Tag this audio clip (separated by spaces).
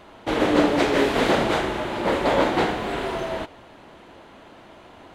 ambience binaural c4dm field-recording london qmul tubestation